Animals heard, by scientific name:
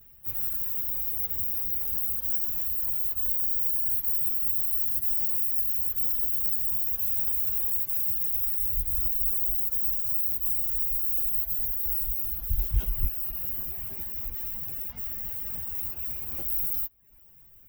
Neoconocephalus triops